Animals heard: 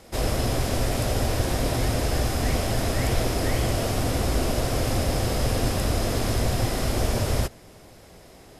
Northern Cardinal